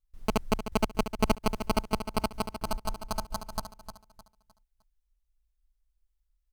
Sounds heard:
telephone, alarm